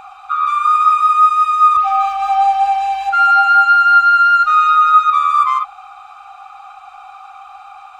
An artificial dizi flute melody made in Logic Pro X. I took inspiration from a piece from an old lost anime with no released soundtrack, as far as I know, and tried to replicate it with some variations, I think I did a pretty good job. 90 bpm.